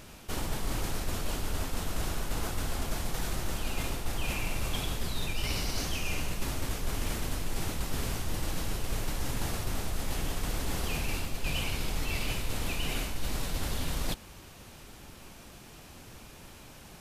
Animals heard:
American Robin, Black-throated Blue Warbler, Ovenbird